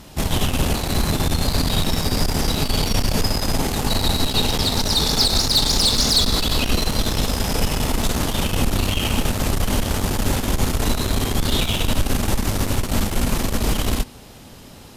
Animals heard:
Eastern Wood pewee, Ovenbird, Red-eyed Vireo, Winter Wren